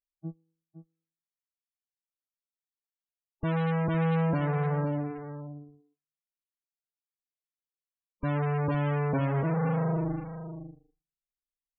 100 12 inch nails twang gut 01
melodic, 12, loop, free, inch, twang, gut, sound, nails, organic